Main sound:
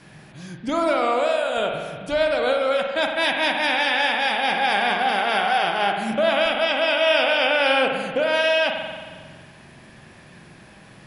laughter